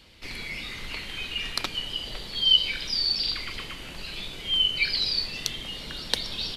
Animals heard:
Apapane, Hawaii Amakihi